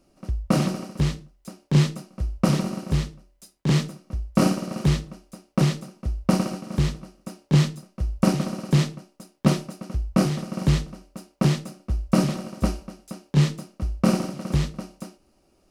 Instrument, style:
drum kit, neworleans